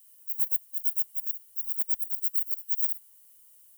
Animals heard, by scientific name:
Platycleis intermedia